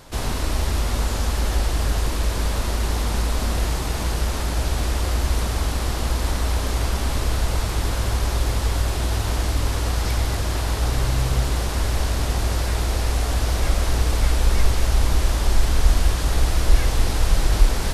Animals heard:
White-breasted Nuthatch